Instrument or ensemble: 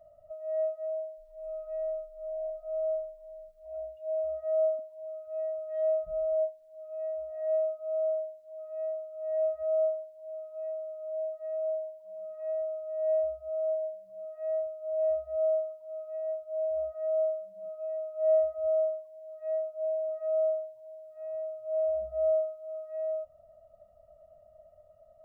wine glasses